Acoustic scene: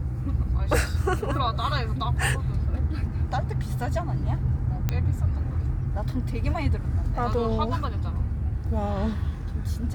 car